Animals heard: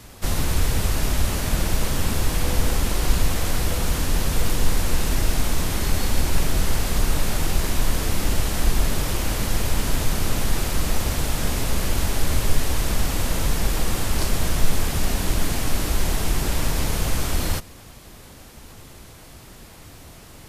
Black-throated Green Warbler, Mourning Dove